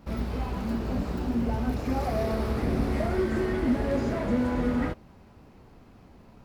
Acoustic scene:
street